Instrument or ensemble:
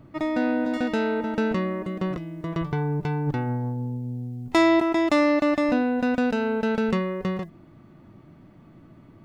acoustic guitar